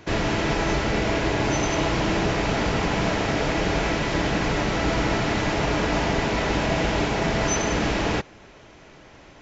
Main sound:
fan